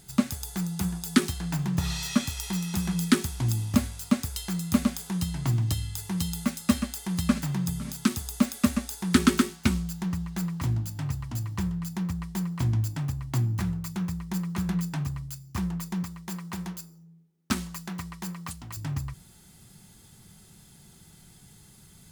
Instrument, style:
drum kit, latin